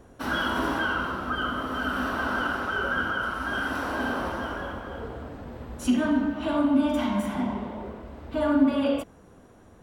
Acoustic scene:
subway station